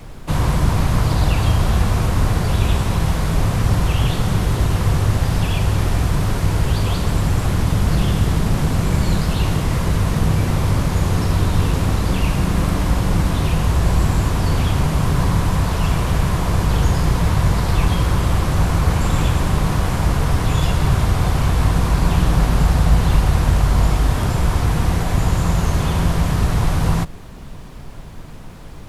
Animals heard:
Red-eyed Vireo